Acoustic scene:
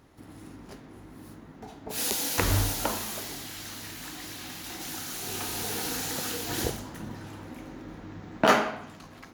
restroom